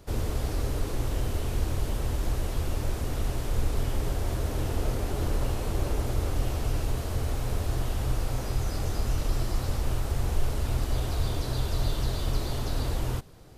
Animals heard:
Nashville Warbler, Ovenbird